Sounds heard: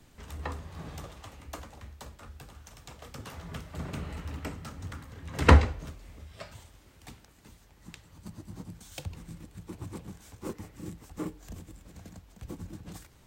keyboard typing, wardrobe drawer open close